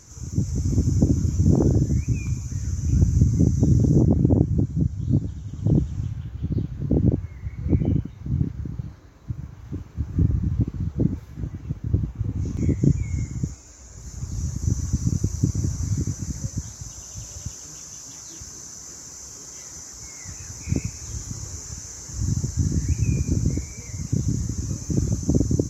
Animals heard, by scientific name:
Tibicina haematodes